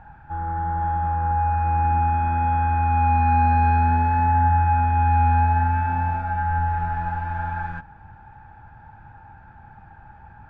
Guitar Wail
Evolving Guitar sound
Guitar, Feedback, Wail, Fuzz, Humm, Time-stretch, Evolving